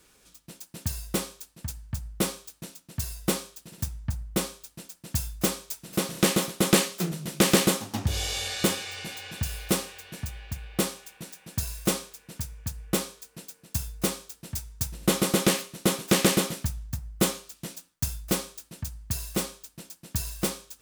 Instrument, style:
drum kit, funk